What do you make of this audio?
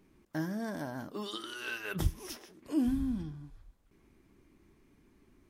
Begeisterung endet in Übelkeit
admiration which ends in nausea
admiration, sickness, sick, disgust